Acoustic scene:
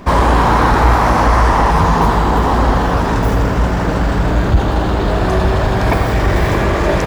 street